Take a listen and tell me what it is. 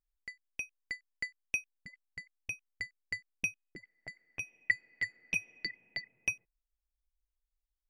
RACCA Guillaume 2019 2020 tick
This song has been created from generating rythmth track in Audacity. I set the tempo at 190bpm, 3 beats ber par for 10 bars. I took the long drip for the beat sound. Then i duplicated the track once and used the time shift tool for moving my second track. I used the wahwah effect on both and I duplicated one last time the second track. I added reverb on the third track and moving again with the time shift tool. It gets delay between each track.
drip, fast, water, drop, crystal, reverberation